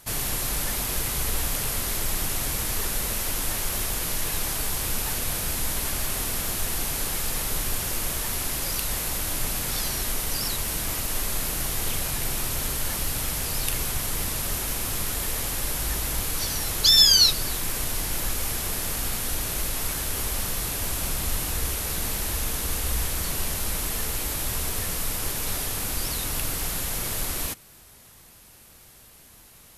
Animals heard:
Hawaii Amakihi, Hawaiian Hawk, House Finch